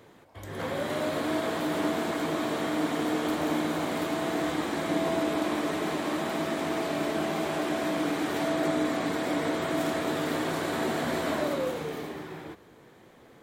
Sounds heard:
vacuum cleaner